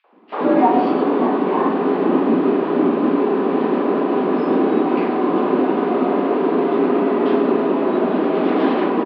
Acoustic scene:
subway